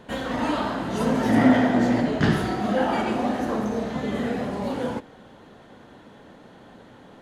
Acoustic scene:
crowded indoor